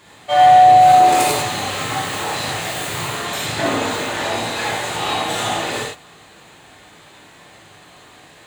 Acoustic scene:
restaurant